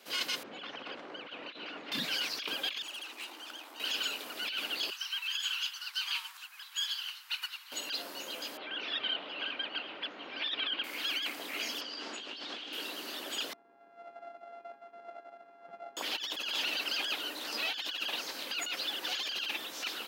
20090628.marsh.ambiance.01
marsh ambiance near Centro de Visitantes Jose Antonio Valverde (Donana, S Spain), with calls from various bird species. Sennheiser MKH60 + MKH30 > Shure FP24 > Edirol R09 recorder, decoded to mid/side stereo with Voxengo free VST plugin
ambiance, field-recording, marsh, nature, south-spain